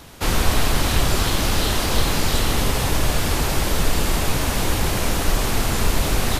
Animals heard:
Ovenbird